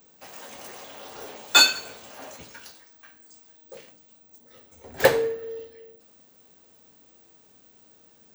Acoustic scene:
kitchen